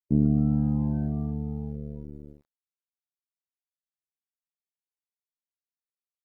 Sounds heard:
bass guitar, guitar, plucked string instrument, musical instrument, music